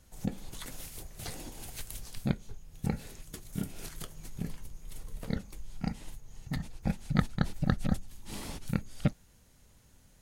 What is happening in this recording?
Stereo Recording of Pig Breathing Close-up with Zoom H4N's own In-Built Microphone.